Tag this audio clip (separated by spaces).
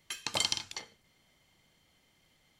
crash chaotic clatter